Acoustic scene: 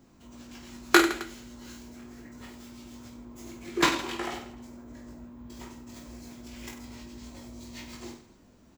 kitchen